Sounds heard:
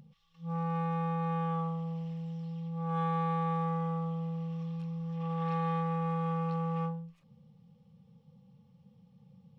wind instrument and woodwind instrument, musical instrument, music